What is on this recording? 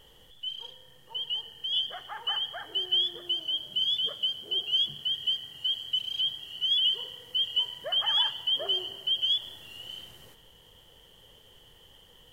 Recording made at 11:30 at night on the edge of a pond near a deep forest....of course the spring peepers are chorusing, but then, from farther away, but definately still audible, some coyotes start calling out. Wonderful night-ambience. Enjoy